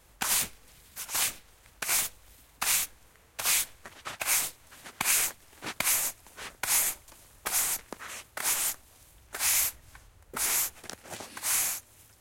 Harja, lunta harjataan pihapolulta / Brush, snow is brushed from the yard
Lunta harjataan pois polulta, välillä askeleita.
A man brushing snow from the path in the yard, also some footsteps.
Paikka/Place: Suomi / Finland / Vihti / Haapakylä
Aika/Date: 01.03.1984
Field-Recording, Finnish-Broadcasting-Company, Lumi, Snow, Soundfx, Suomi, Tehosteet, Winter